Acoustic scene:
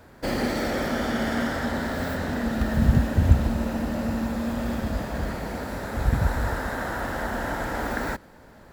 street